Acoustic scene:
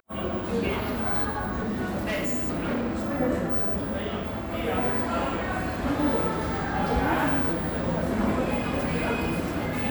cafe